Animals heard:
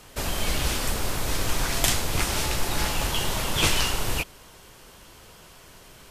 Scarlet Tanager